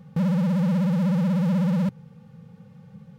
Bllrr-text-loop
Text being written on screen in a game. If you have played GameBoy Advance you know what I mean; a sound similar to this is used in most GameBoy Advance / Nintendo DS games.
I then changed the pitch slightly in Audacity and made the sound loop-able.
(This was originally created for a game project of my own.)
dialogue, game, game-boy, game-boy-advance, game-dialogue, loop, retro-game, text, text-box, text-on-screen